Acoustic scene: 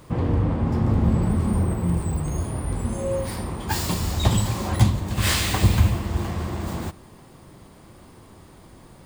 bus